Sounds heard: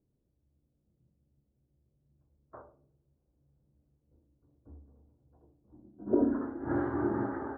light switch, toilet flushing